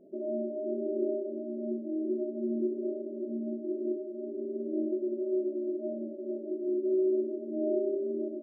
cloudcycle-cloudmammut.88
space, ambient, drone, divine, soundscape, evolving